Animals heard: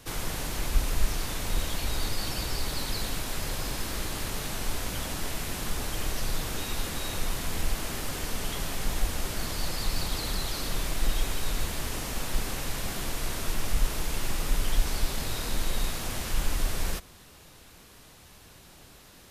Mountain Chickadee, Yellow-rumped Warbler